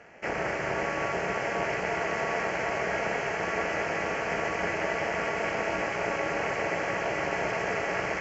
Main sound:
fan